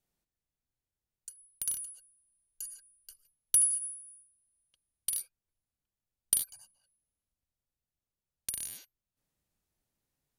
throwing knives - bounce
Bouncing two throwing knives off each other. It sounds kind of like those magnet toys that you throw up in the air and they make a warbling sound when they come together.